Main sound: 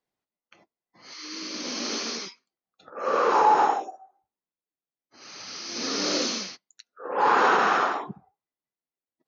sigh